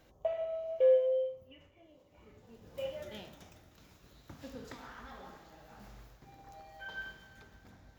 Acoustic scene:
elevator